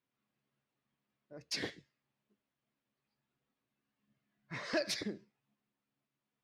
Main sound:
sneeze